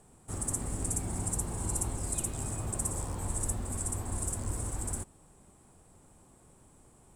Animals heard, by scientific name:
Yoyetta robertsonae